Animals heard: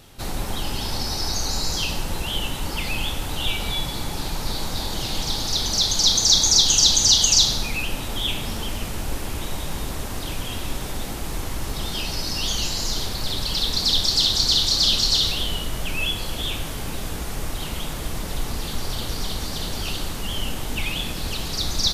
Chestnut-sided Warbler, Ovenbird, Red-eyed Vireo, Scarlet Tanager, Wood Thrush